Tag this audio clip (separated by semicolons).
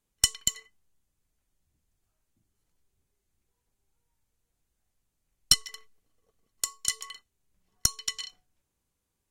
Stick; Wood